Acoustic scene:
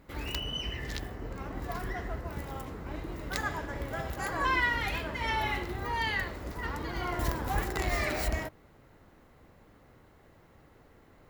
residential area